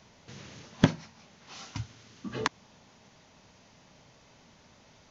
A thump
I will be using all my sounds (and some of yours) in my game: